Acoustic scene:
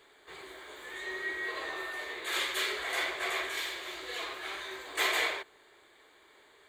crowded indoor